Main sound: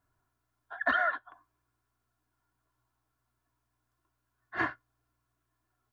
sneeze